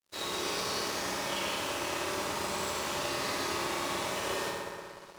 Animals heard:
Black-throated Blue Warbler, Wood Thrush